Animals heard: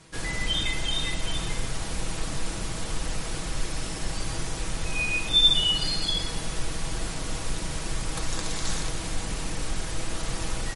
Black-throated Green Warbler, Hermit Thrush